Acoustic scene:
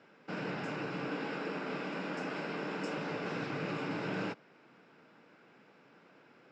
elevator